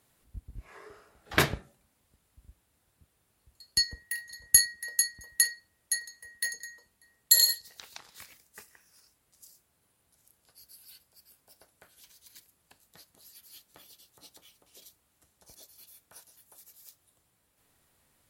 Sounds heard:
cutlery dishes, wardrobe drawer open close